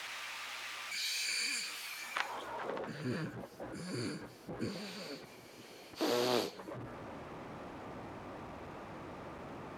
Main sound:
throat clearing